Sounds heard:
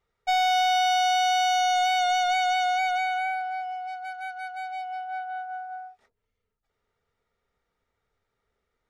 wind instrument and woodwind instrument, musical instrument, music